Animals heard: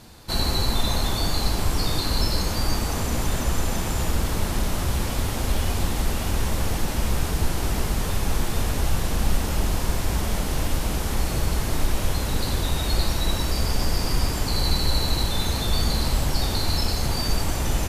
Winter Wren